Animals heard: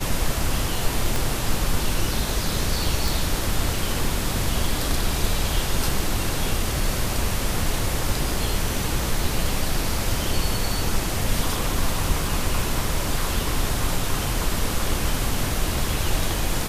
Black-throated Green Warbler, Ovenbird, Red-eyed Vireo